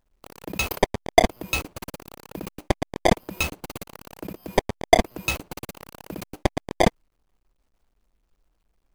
8 seconds of my own beats processed through the excellent LiveCut plug-in by smatelectronix ! Average BPM = 130
beat, glitch, hihat, idm, livecut, loop, processed